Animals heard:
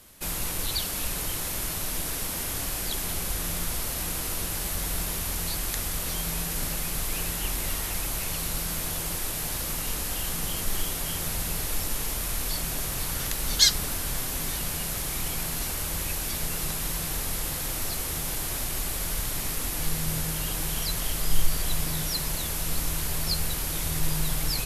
Hawaii Amakihi